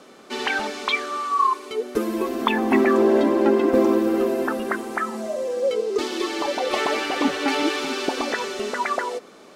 Racing game menu music - while buying fancy cars we will never have!
Little song loop made with Garage Band.
Use it everywhere, no credits or anything boring like that needed!
I would just love to know if you used it somewhere in the comments!
classy, game, idle, menu, music, pause, racing, theme